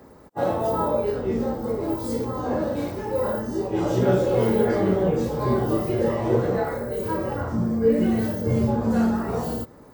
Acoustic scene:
crowded indoor